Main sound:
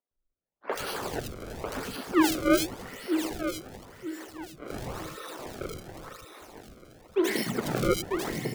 sigh